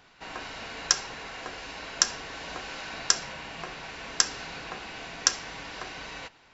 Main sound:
valve